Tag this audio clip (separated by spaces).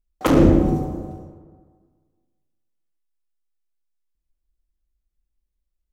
hydraulic machine machinery mech pneumatic robot